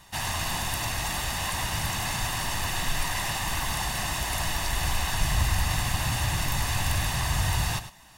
Summerstorm Munich2 LR
Awaken by a summerstorm at 5 in the morning -- I used the opportunity to record some nice rain with thunders in the back...Hope it is useful. Adapted the controllers sometimes in beetween - so listen carefully and don't be surprised by some volumeshifts...
Donner, field-recording, film, noir, normal, rain, rainstorm, Regen, Sommergewitter, Summerstorm, thunder, thunderstorm